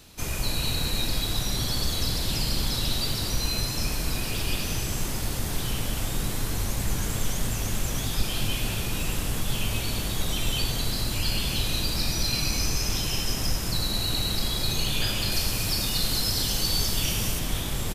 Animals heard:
Black-and-white Warbler, Black-throated Blue Warbler, Eastern Wood pewee, Red-eyed Vireo, Tufted Titmouse, Winter Wren